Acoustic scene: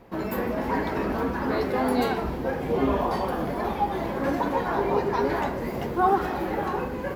crowded indoor